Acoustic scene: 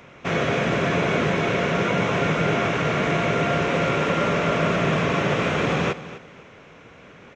subway